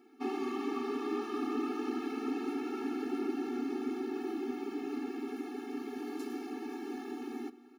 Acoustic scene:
subway station